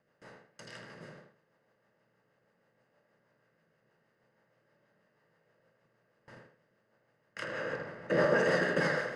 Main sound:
cough